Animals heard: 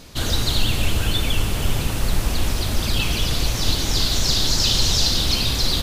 American Crow, Ovenbird, Red-eyed Vireo